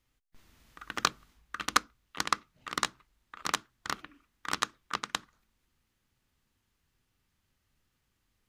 Tapping on wooden desk with fingernails
drumming, nails, scratching, fingernails, tapping, OWI, rhythm, wooden